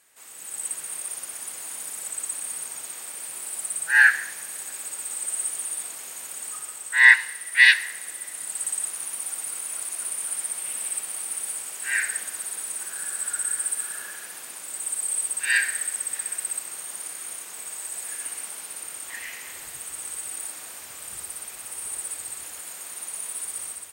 Morning at Kosciuszko National Park
Good morning from Kosciuszko National Park, New South Wales, Australia. Recorded as the sun was rising.
field-recording, sunrise, nature, australia, morning, birds